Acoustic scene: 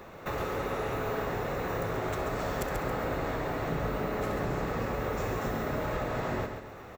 elevator